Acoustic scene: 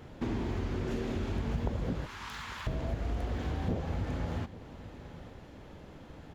street